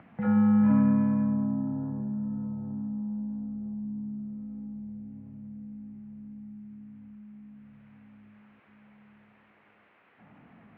pad short 001
Bell-like little pad.
short, melodic, futuristic, bell, pad, sweep